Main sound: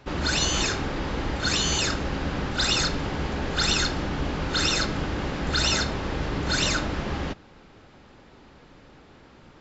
slide rail